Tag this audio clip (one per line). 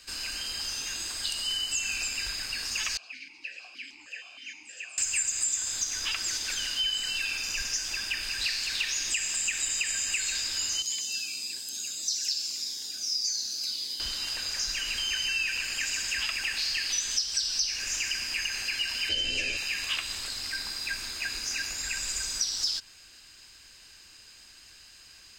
crickets
morning
water